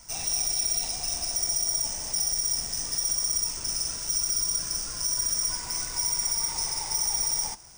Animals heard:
Black-faced Antthrush, Cobalt-winged Parakeet, Green Ibis